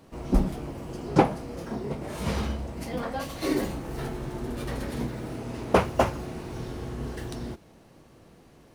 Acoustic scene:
cafe